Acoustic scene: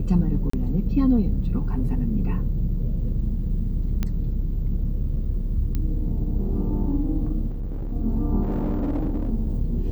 car